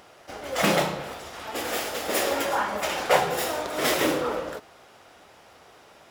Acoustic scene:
restaurant